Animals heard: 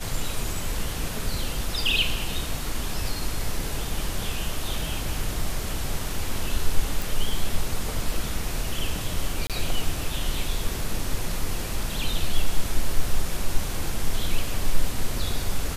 Blackburnian Warbler, Blue-headed Vireo, Red-eyed Vireo, Scarlet Tanager